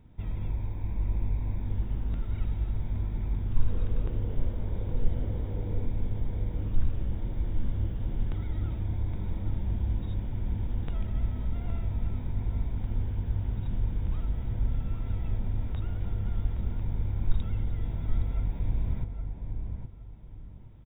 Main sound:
mosquito